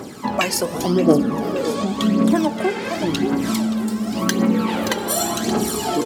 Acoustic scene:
restaurant